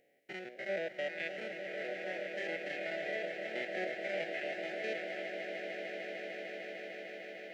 TR LOOP 0416
loop psy psy-trance psytrance trance goatrance goa-trance goa
goa, goa-trance, psy, trance, psytrance, goatrance, psy-trance, loop